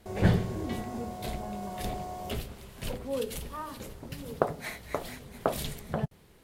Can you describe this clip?
20141119 steps H2nextXY
Sound Description: echoing steps of heeled shoes in the hallway
Recording Device: Zoom H2next with xy-capsule
Location: Universität zu Köln, Humanwissenschaftliche Fakultät, building 906, groundfloor
Lat: 50.934730
Lon: 6.920533
Recorded by: Natalie Tran and edited by: Melanie Haselhoff
This recording was created during the seminar "Gestaltung auditiver Medien" (WS 2014/2015) Intermedia, Bachelor of Arts, University of Cologne.
cologne, shoes, field-recording, steps, university, hallway